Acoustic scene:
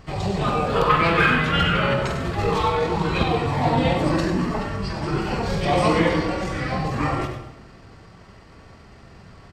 restaurant